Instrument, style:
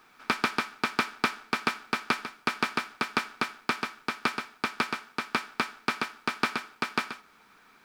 drum kit, afrocuban